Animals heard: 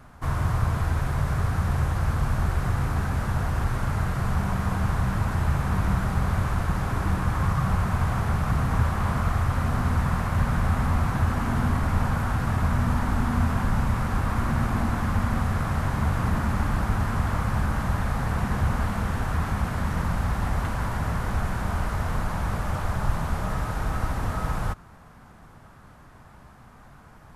Canada Goose